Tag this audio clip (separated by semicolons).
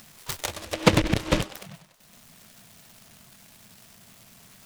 Blocked; Field-Recording; Microphone; Technology; White-Noise; Mic; Foley; Effect; FX; Public; Glitch; Abstract; School